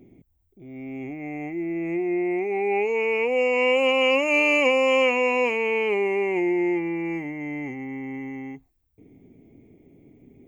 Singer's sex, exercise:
male, scales